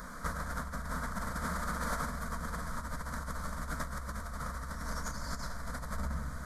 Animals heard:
Chestnut-sided Warbler